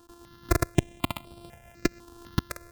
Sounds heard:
fart